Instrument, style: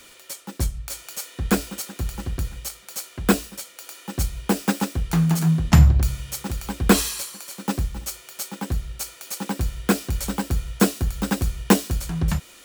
drum kit, jazz